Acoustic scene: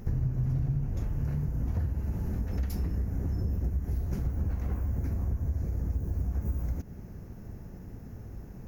bus